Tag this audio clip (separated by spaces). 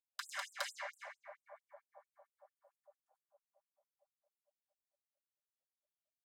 space alien sci-fi laser power